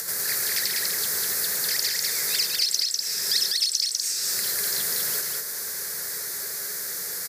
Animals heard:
White-browed Sparrow-Weaver